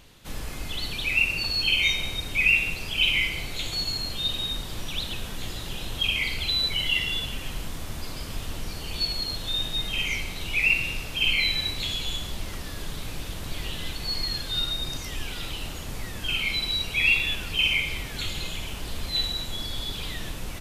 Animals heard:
American Robin, Black-capped Chickadee, Red-eyed Vireo, Unknown